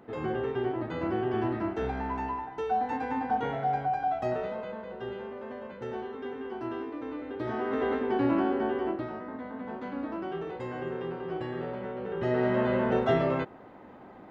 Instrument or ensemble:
solo piano